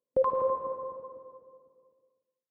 UI Confirmation Alert, B3
Experimenting with the Massive synthesizer, I created some simple synths and played various high pitched notes to emulate a confirmation beep. A dimension expander and delay has been added.
An example of how you might credit is by putting this in the description/credits:
Originally created using the Massive synthesizer and Cubase on 27th September 2017.